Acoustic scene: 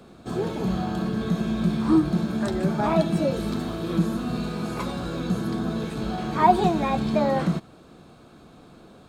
restaurant